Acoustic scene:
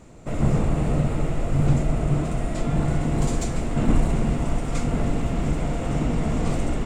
subway